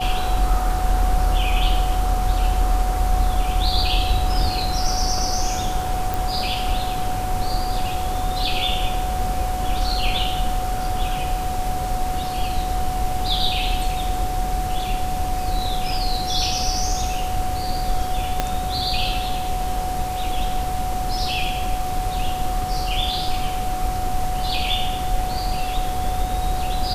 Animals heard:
Black-throated Blue Warbler, Eastern Wood pewee, Red-eyed Vireo